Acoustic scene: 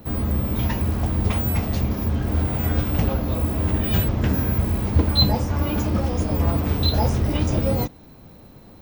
bus